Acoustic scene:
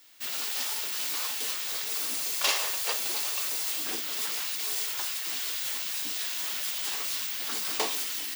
kitchen